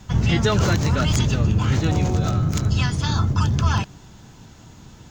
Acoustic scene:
car